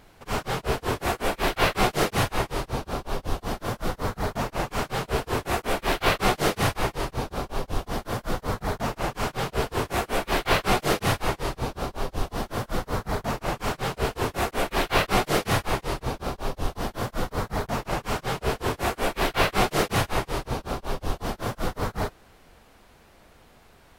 Rhythm sencer
noise, rhythm, sound, train